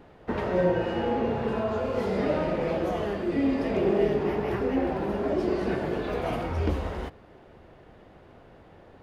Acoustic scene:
crowded indoor